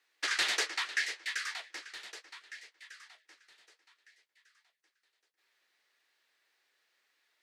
synth sound processed using camel phat and delay
delay, fx, processed